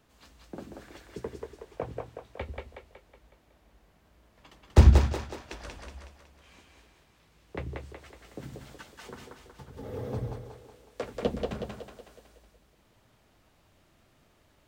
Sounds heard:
footsteps, window open close